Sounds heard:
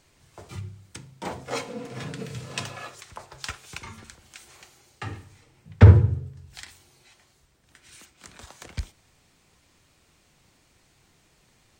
footsteps, wardrobe drawer open close